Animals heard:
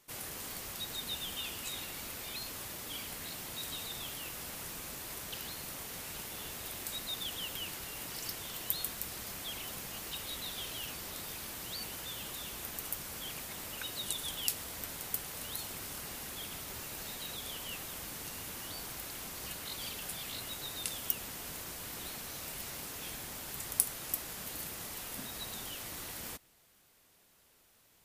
Red-backed Scrub-Robin